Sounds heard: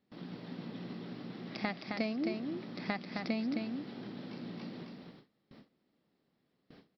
speech, human voice